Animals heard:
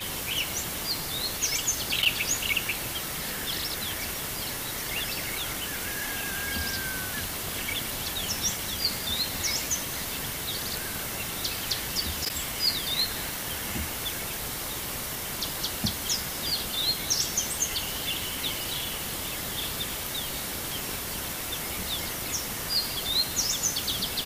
Amethyst Sunbird